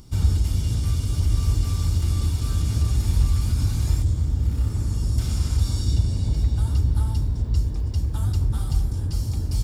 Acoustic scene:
car